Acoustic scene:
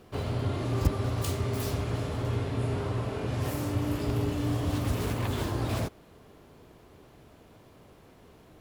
restaurant